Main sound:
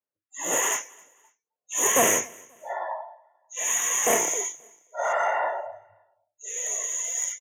sniff